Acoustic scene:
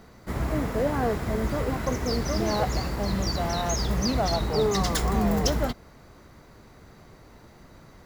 park